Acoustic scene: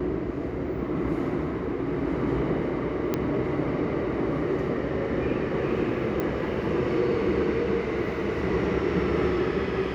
subway station